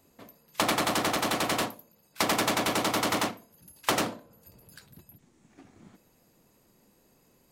Gunfire of different machine guns, rifles, grenade launchers and arms at different perspectives.
battle, gunfire, warfare, weapons, machine, fire, weaponized, ammunition, war, shot, shooting, weapon, gunman, military, gun, mg, ammo, gunnery, firefight, gunmen